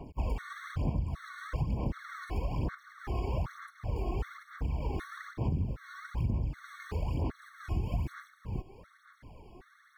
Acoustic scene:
street